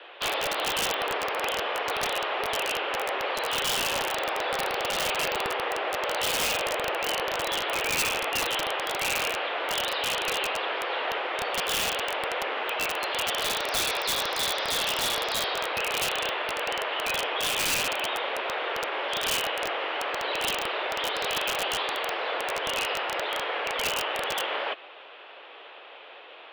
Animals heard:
Ovenbird, Red-eyed Vireo, Scarlet Tanager